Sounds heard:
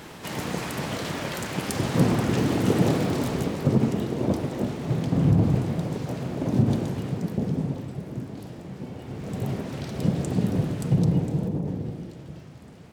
thunder, rain, water, thunderstorm